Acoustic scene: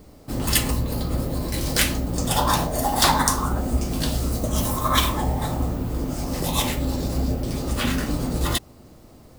restroom